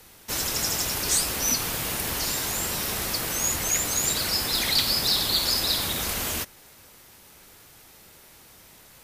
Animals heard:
Red-cheeked Cordonbleu, Red-faced Crombec